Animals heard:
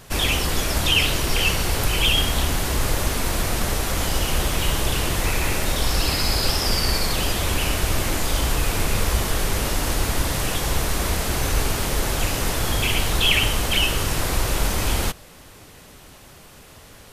American Robin, Orange-crowned Warbler, Western Tanager